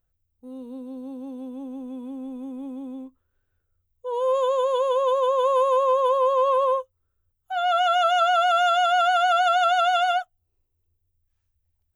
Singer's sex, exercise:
female, long tones